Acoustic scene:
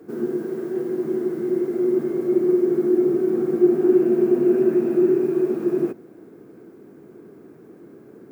subway